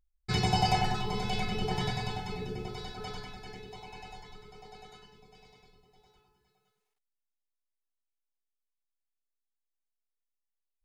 strings, fork, vibration